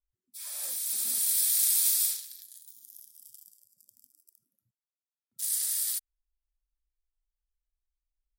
Hot Knife in Butter
Hot knife melting butter.